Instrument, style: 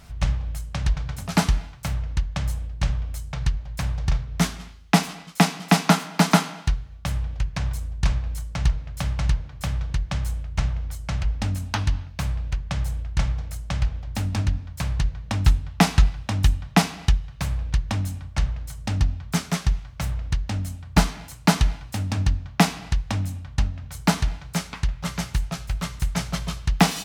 drum kit, jazz